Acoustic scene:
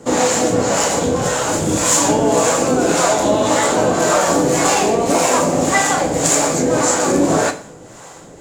crowded indoor